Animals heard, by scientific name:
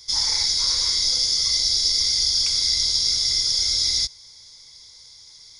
Boana albopunctata